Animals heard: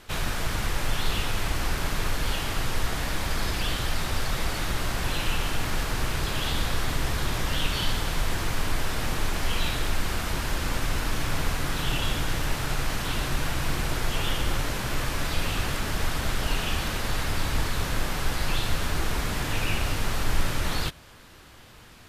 Red-eyed Vireo